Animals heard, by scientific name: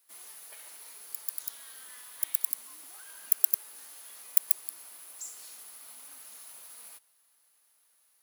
Barbitistes serricauda